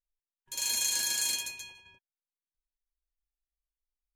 11-3 Tram bell
The sound of the tram bell
CZ, czech, panska, tram